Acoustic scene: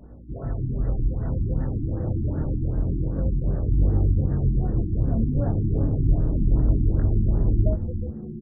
car